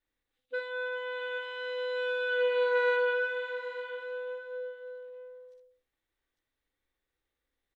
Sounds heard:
wind instrument and woodwind instrument, musical instrument, music